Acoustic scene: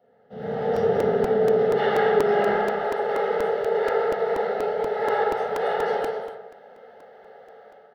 subway